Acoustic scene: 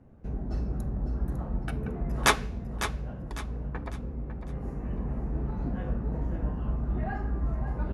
restaurant